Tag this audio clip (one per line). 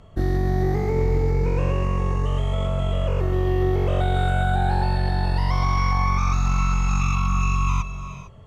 abstract
arp
audio
design
effect
fl
fx
loop
movie
sfx
slow
sound
stretch
studio
time